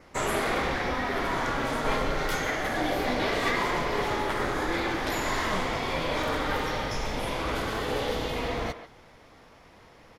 Large Hall Ambiance with School Children
A large group of school children are gathered in a library entrance hall. It's a large reverberant space. I walk up some stars away from the crowd and the reverberence changes. A child discovers they can make squeaking sounds with their shoes (annoying, unless you are recording, then it's great :).
binaural, ambiance, school-children, reverberant, crowd, people, field-recording